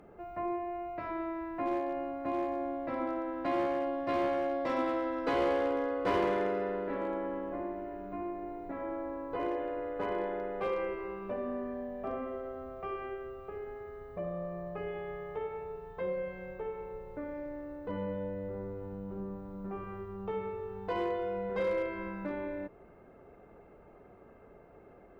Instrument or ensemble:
solo piano